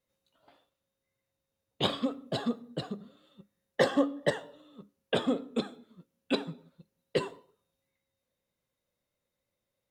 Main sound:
cough